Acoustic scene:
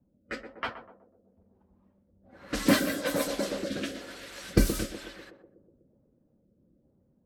kitchen